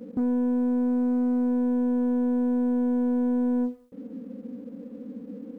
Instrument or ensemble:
bass tuba